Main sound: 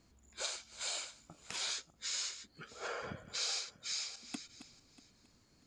sniff